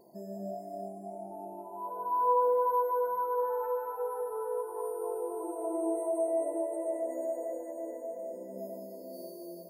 mystery riddle sacrament
mystery, riddle, sacrament